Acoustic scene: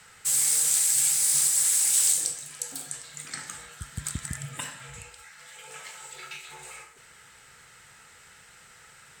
restroom